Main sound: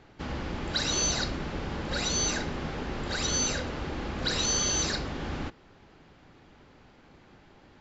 slide rail